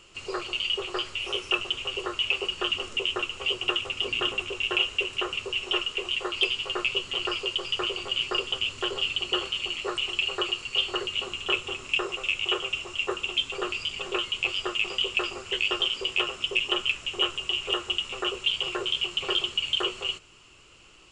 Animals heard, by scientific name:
Boana faber, Dendropsophus minutus, Elachistocleis bicolor, Sphaenorhynchus surdus